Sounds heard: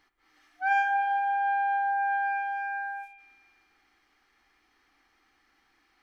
wind instrument and woodwind instrument, musical instrument, music